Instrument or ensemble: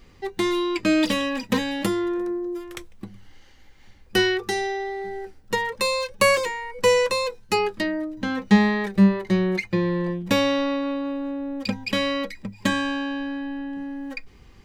acoustic guitar